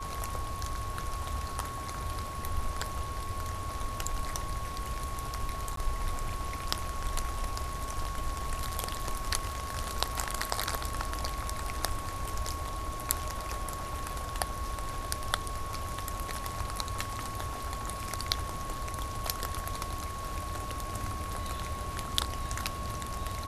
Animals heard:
Blue Jay